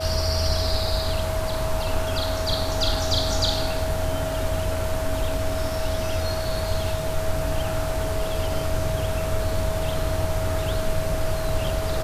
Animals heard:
Black-throated Blue Warbler, Black-throated Green Warbler, Ovenbird, Pine Warbler, Red-eyed Vireo